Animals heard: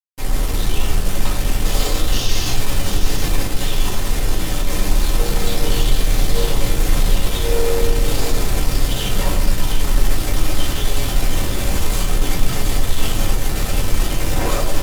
Ovenbird, Red-eyed Vireo